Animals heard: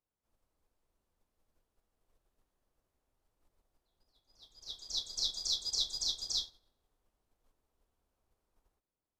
Ovenbird